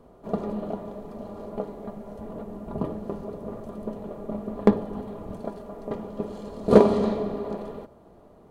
from my bathroom I recorded with a ZOOM H2N fireworks through te ventilation shaft. A special filter is the result. No editing or fx...
explosion, fire-works, fireworks, inside, shaft, ventilation